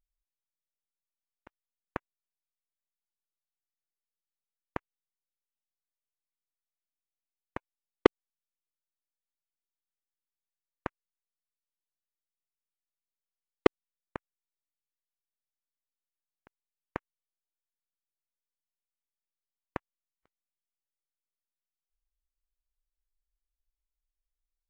I particularly like the rhythm of the click, distorted without realizing the effect it would have. Serendipitous.
Have at it.